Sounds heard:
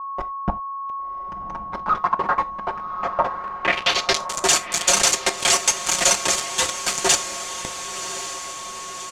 coin (dropping), domestic sounds and home sounds